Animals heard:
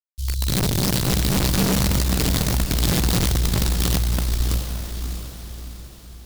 American Crow, Hermit Thrush